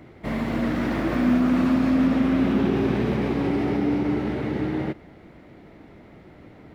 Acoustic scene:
street